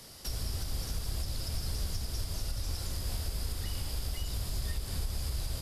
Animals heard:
Eastern Kingbird, Yellow-bellied Sapsucker